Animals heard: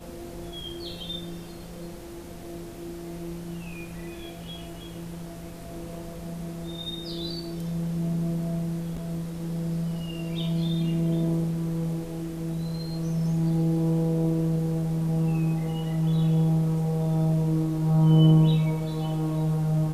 Hermit Thrush